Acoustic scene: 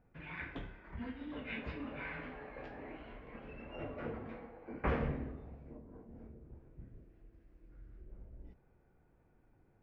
elevator